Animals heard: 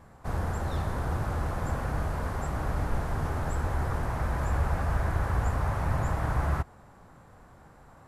Black-capped Chickadee, Northern Flicker